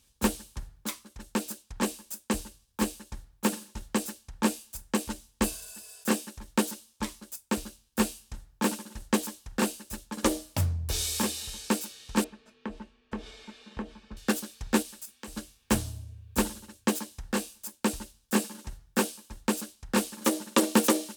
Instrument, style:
drum kit, neworleans